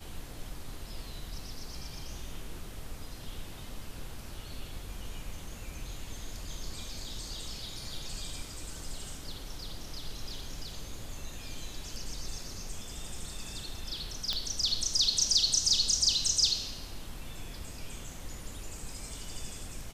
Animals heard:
Black-and-white Warbler, Black-throated Blue Warbler, Blue Jay, Ovenbird, Red-eyed Vireo, Tennessee Warbler, Wood Thrush